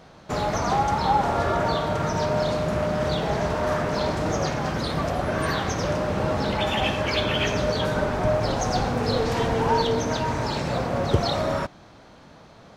city skyline distant mosque call to prayer +traffic, kids, and sheep on roof nearby Dakar, Senegal, Africa
city, mosque, Senegal, Africa, skyline, call, distant, prayer